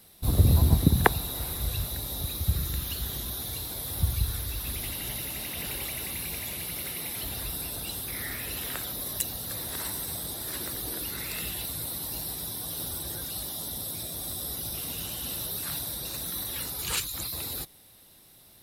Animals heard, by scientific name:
Psaltoda plaga